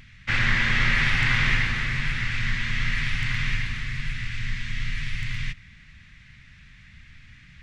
long-sweep
A bunch of various filtersweeps I created in Adobe Audition by generating whitenoise and using the filtersweep plugin. Useful for creating build-ups.
buildup, noise, white, sweep, filter, filtersweep, whitenoise